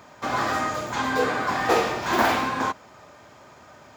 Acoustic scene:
cafe